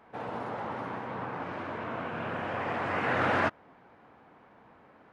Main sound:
siren